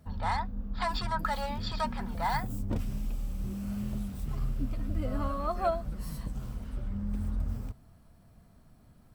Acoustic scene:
car